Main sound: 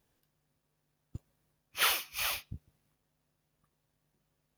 sniff